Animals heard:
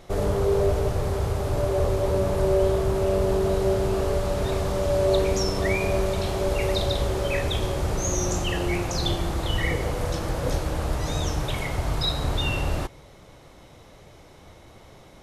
Gray Catbird